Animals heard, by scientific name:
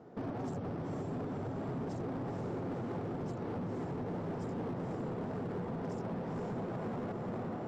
Eupholidoptera schmidti